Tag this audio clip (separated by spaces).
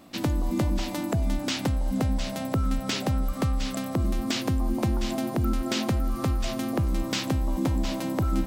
loop electro bass ableton music electronic drum live rhythmic pop beat harmonix synth dance